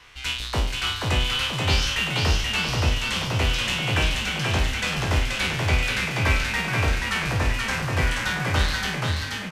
TR LOOP - 0503
goa goa-trance goatrance loop psy psy-trance psytrance trance